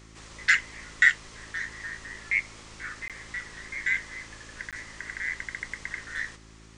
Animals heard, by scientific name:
Boana bischoffi